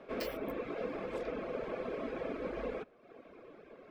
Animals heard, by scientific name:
Isophya modestior